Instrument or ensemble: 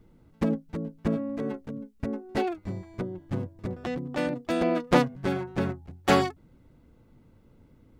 acoustic guitar